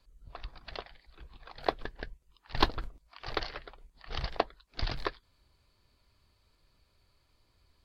Some paper sounds.
paper, page, pages, turn, book, newspaper, turning, magazine, books, reading, read, flip, flick